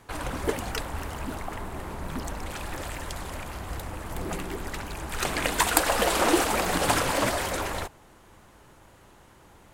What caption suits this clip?
Baltic sea Tallinn 21.01 3
Recorded Tascam DR44WL at winter morning near baltic sea
Winter, Beach